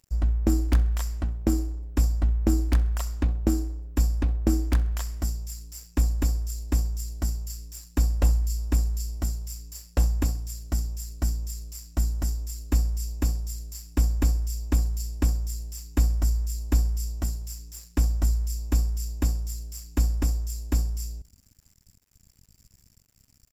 i created this loop for a intern assignment.
The drumloop is a very easy and static drumloop that easy to follow!
Perfect use for background loop in voiceover parts or other voiceover scenes
rhythm, cleaner, loop, percs, drums, beat, drumloop